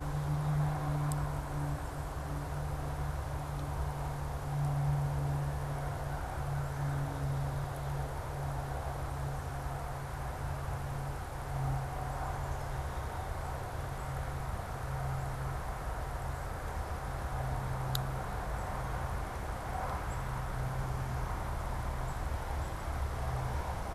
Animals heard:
Black-capped Chickadee